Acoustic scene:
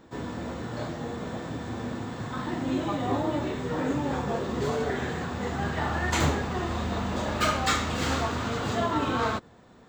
cafe